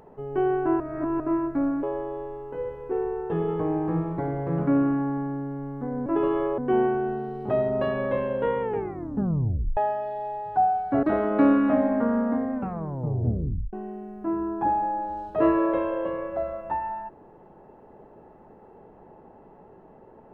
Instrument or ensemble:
solo piano